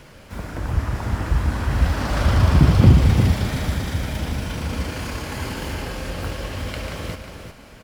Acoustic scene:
residential area